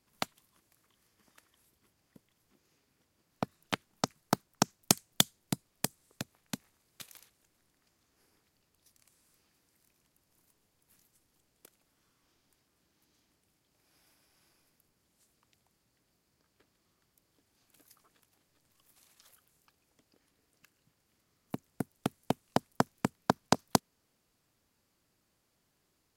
Cracking almonds - mv88
Cracking almonds with a stone and eating them in the countryside in Marata. Recorded with my mobile phone with a Shure mv88 on July 2015. This sound has a matched recording 'Cracking almonds - h4n' with the same recording made at the same exact place and time with a Zoom h4n.
cracking, nature, stone